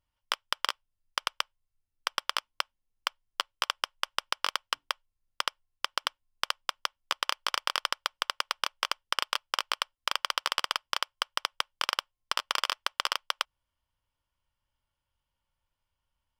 Geiger Counter Hotspot (Long)
Long and slow sweeping over a hotspot area.
This is a recording of an EBERLINE E-120 Geiger counter, which makes the "classic" Geiger click sound. Recorded with a RØDE NT-1 at about 4 CM (1.6") from the speaker.
Click here to check out the full Geiger sound pack.
FULL GEIGER
DIAL
MIC TO SPEAKER
click, clicks, counter, geiger, geiger-counter, hotspot, radiation, sweeping